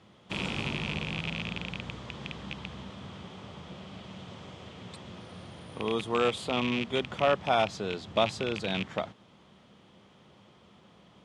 Car passes Medium
recorded on a Sony PCM D50